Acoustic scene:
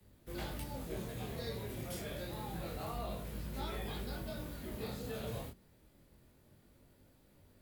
crowded indoor